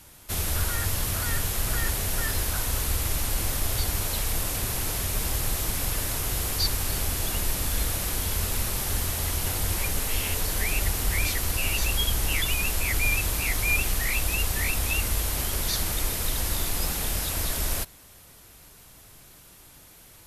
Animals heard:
Erckel's Francolin, Hawaii Amakihi, Red-billed Leiothrix